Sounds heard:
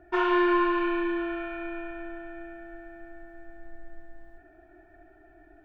gong, percussion, musical instrument, music